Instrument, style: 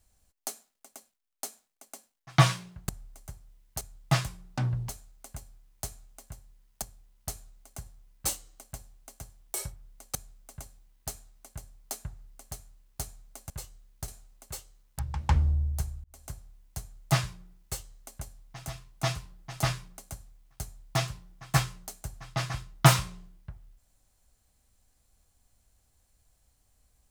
drum kit, jazz